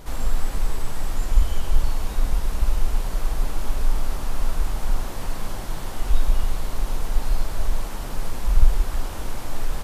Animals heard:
Golden-crowned Kinglet, Hermit Thrush